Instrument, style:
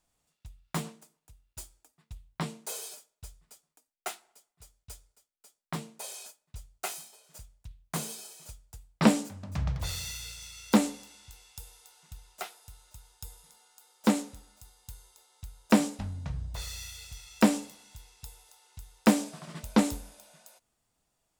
drum kit, blues